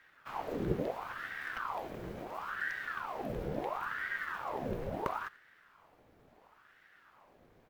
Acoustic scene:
residential area